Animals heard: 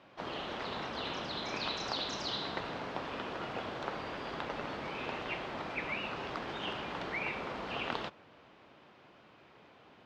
Ovenbird, Scarlet Tanager